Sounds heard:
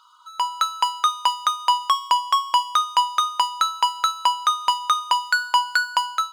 ringtone, telephone, alarm